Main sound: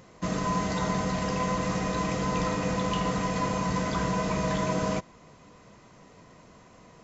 pump